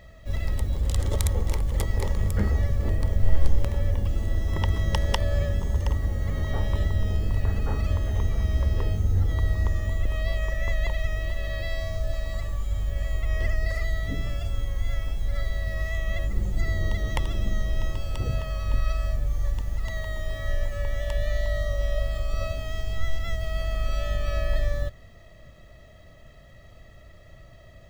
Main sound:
mosquito